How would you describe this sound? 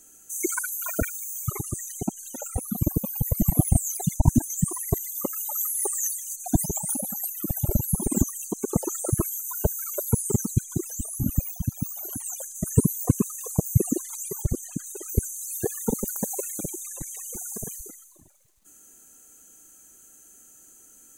REmixed gong
This is a remix of 249542. Just ran it through a FX evaluator, adjusted the dynamics and remixed channels.